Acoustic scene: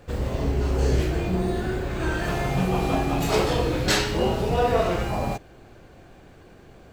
restaurant